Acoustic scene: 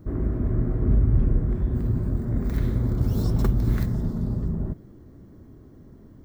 car